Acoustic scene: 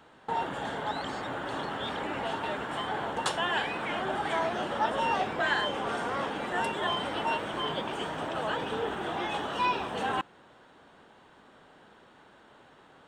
park